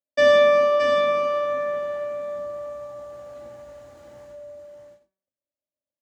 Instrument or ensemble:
harpsichord